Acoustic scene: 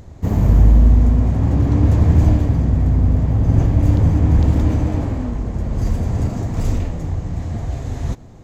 bus